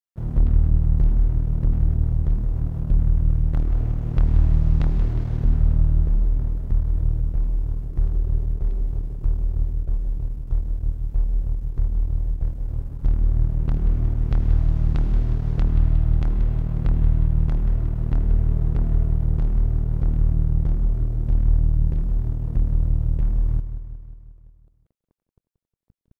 wavestate background fear adventure thriller drama phantom nightmare haunted fearful thrill suspense terror spooky terrifying sinister dramatic scary macabre ghost anxious hell creepy spectre bogey weird atmos delusion grisly Gothic phantasm frightful shady nexpectedly imminent depressive fearing wierd background-sound threatening cellar impending general imaginair symphonic frightened film frightening tonal texture whitenoise